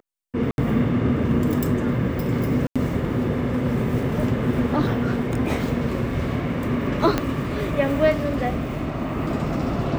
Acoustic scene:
subway